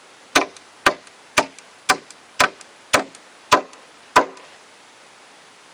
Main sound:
hammer